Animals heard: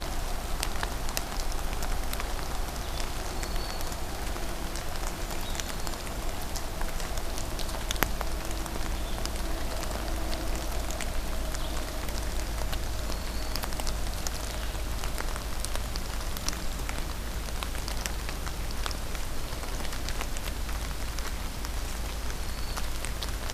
Black-throated Green Warbler, Golden-crowned Kinglet